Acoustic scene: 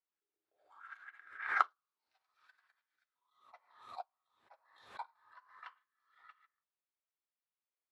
restroom